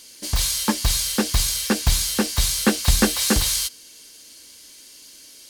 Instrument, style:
drum kit, rock